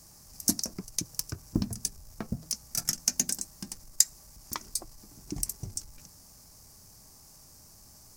Papel de aluminio arrugado 01
Moving a wrinkled sheet of aluminium paper. // Moviendo una hoja de papel de aluminio arrugado.
aluminium, metalic, aluminium-film, noise